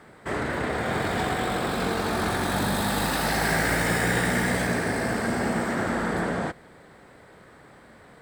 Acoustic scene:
street